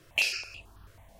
Made for the dare 19, human beatbox dare. this sound is some sort of percussion, made with my mouth.